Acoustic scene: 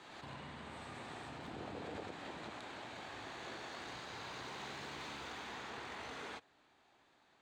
street